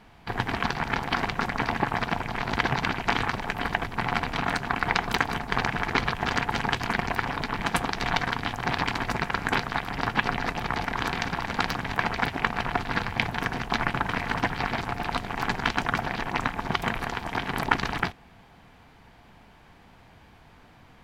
Lentil stew :D